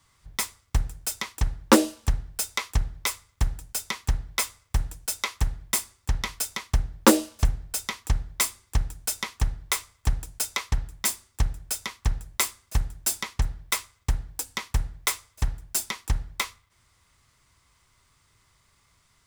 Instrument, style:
drum kit, latin